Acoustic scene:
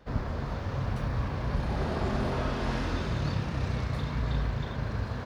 street